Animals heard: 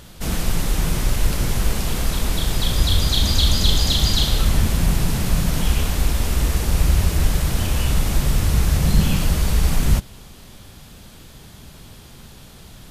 Ovenbird, Red-eyed Vireo